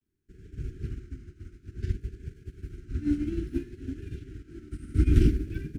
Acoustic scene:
subway